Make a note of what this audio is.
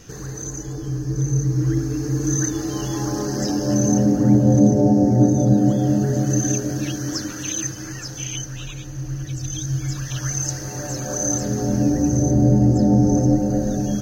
Myst Forest Drone Atmo Dark Fantasy Cinematic